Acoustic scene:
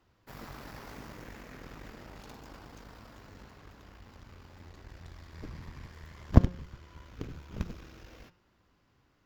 street